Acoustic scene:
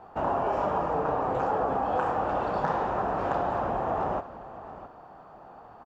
crowded indoor